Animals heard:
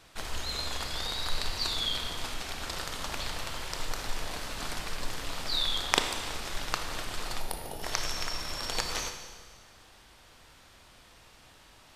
Black-throated Green Warbler, Eastern Wood pewee, Pine Warbler, Red-winged Blackbird